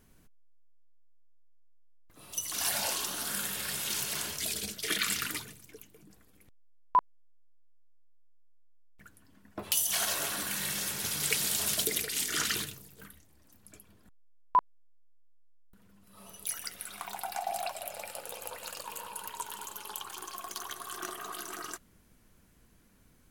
Filling cup up with water
catering, restraunt, stereo